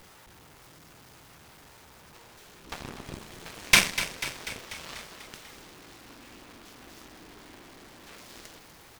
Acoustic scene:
elevator